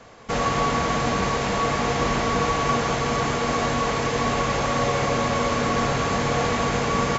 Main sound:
fan